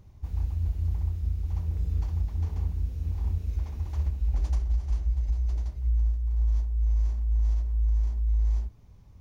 Sound from inside a mountain chair lift. There's some cow bell too.